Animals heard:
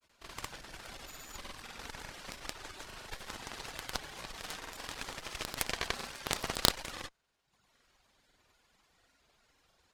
Cedar Waxwing